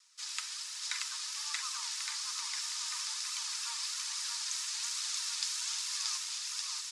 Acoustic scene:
restaurant